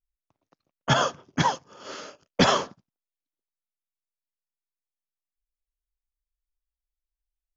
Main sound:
cough